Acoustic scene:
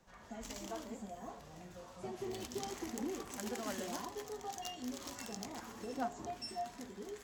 crowded indoor